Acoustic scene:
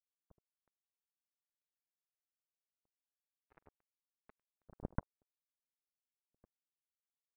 park